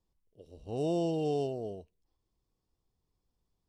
Exclamation of "OhOhoh!" in sort of surprise.